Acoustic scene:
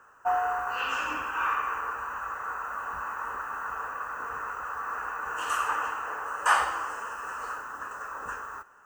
elevator